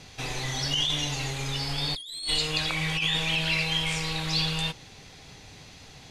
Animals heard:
Hawaii Creeper, Iiwi, Red-billed Leiothrix